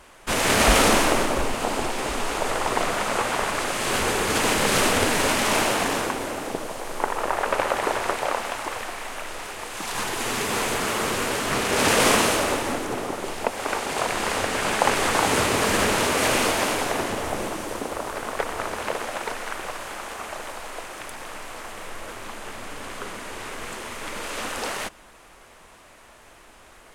waves pebble beach frothy close2
waves pebble beach frothy close
close, frothy, pebble, waves